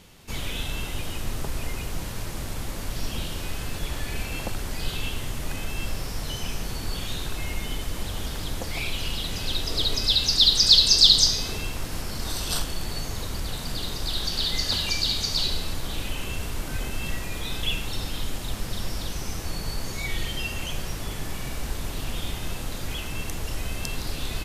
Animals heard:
American Robin, Black-throated Green Warbler, Ovenbird, Red-breasted Nuthatch, Wood Thrush